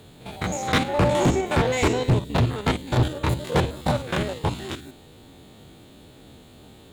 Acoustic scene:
park